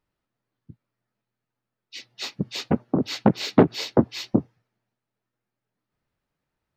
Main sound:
sniff